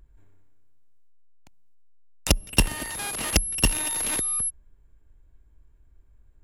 Glitchy sounds02
Processing (Compression, EQ, Reverb) done in FL Studio.
digital, strange, electronic, noise, glitch, weird